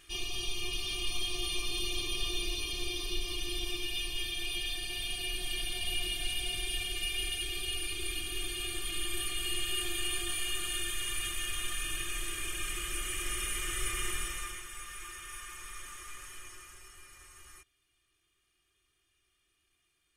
A high pitched computer glitch sound processed in Audacity (v. 2.3.3) using a little decay, some reverb, and a four-stage phaser before strecthing the whole thing to create an eerie sound
Soundscape, Computer, Ambience, Glitch, Technology, Eerie